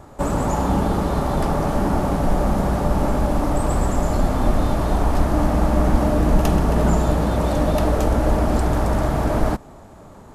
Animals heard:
Black-capped Chickadee